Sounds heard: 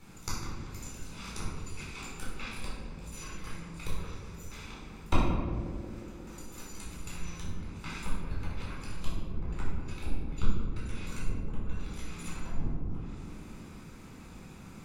footsteps, keychain, light switch